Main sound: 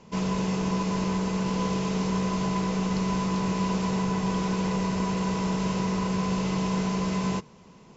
pump